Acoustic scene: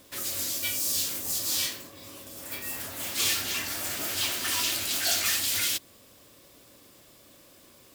restroom